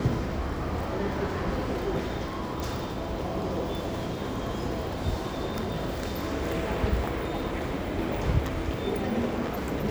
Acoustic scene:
subway station